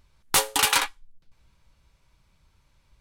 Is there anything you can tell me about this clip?
A metal can dropped on a cement floor